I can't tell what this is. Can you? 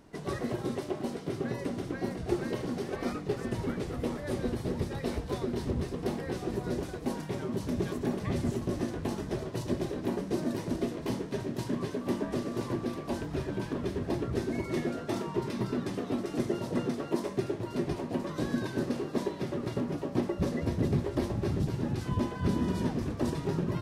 A recording of improvised drum grooves from the "Drummer's Grove" drum circle in Prospect Park. Lots of different sized drums. A flute joins in partway through.
There's some wind noise but also some good, clear sections.
Taken on 5/20/18 with a Zoom H1 handheld recorder.